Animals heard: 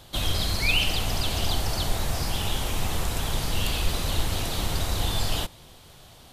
Great Crested Flycatcher, Ovenbird, Red-eyed Vireo